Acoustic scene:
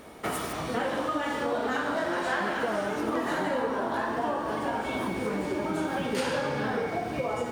crowded indoor